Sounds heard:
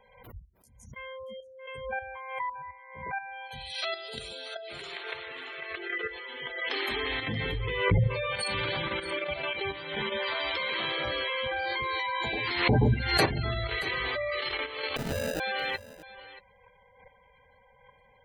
door open close, keyboard typing, phone ringing